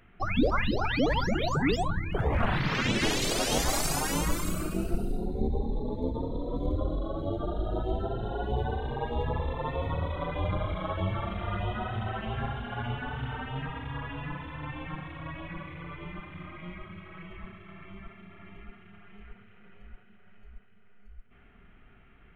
Electronic powerup style sound of large spacecraft or device, deep rumbling, electric dialup. Could also be used for futuristic spacecraft launch